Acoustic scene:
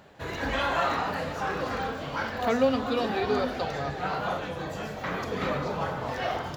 crowded indoor